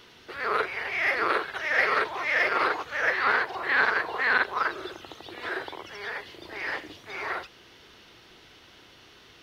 An early morning recording from the banks of the Rhine river in Eglisau Switzerland.
Biophonic invasion of the Marsh frog (Pelophylax ridibundus) that is taking over the area.
Croaking frogs
Birds singing
Swans landing and taking flight
fish jumping
Busy early wildlife down on the river